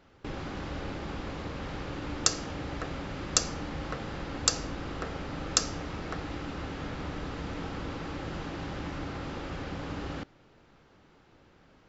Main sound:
valve